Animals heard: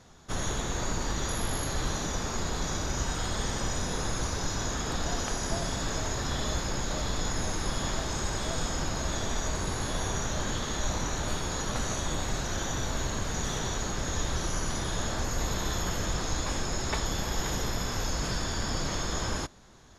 Tawny-bellied Screech-Owl